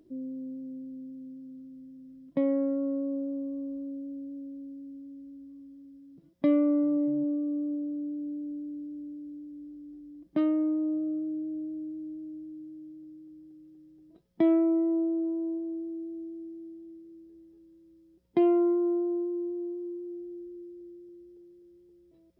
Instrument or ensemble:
electric guitar